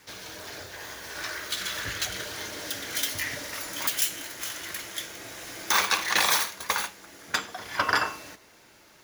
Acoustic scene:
kitchen